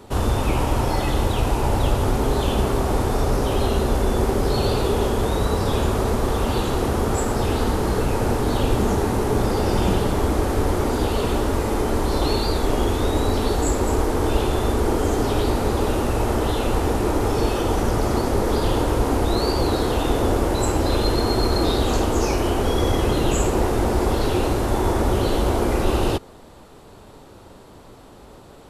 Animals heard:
Eastern Wood-Pewee, Red-eyed Vireo, Song Sparrow, unidentified bird